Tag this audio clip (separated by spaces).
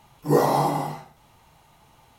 Foley sounds